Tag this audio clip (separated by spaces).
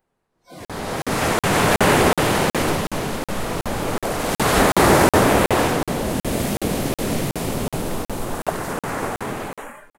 edited ocean-sounds